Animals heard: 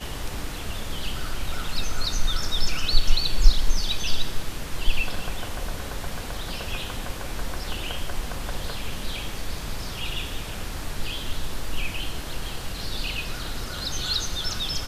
American Crow, Indigo Bunting, Red-eyed Vireo, Yellow-bellied Sapsucker